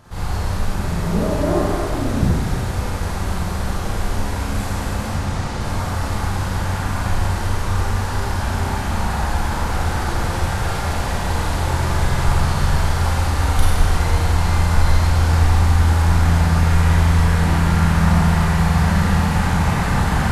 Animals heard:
Blue Jay